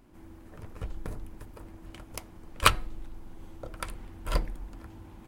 USB port plugging: finding the right position for the usb port
plugging, acoustic, usb, sound